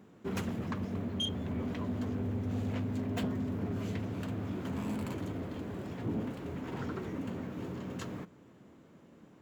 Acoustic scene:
bus